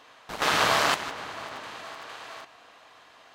noisy drone sounds based on fieldrecordings, nice to layer with deep basses for dubstep sounds
drones, dub, experimental, fieldrecording, noise, reaktor, sounddesign